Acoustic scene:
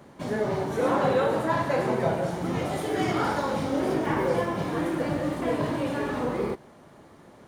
crowded indoor